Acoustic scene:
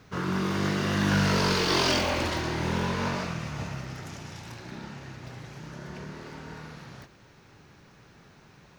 residential area